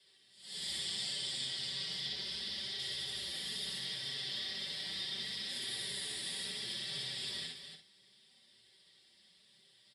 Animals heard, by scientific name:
Pauropsalta mneme